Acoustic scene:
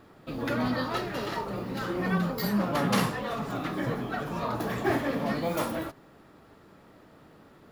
restaurant